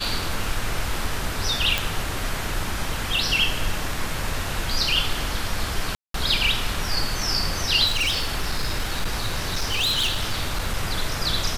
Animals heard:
Louisiana Waterthrush, Ovenbird, Red-eyed Vireo